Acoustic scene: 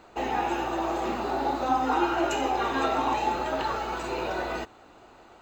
cafe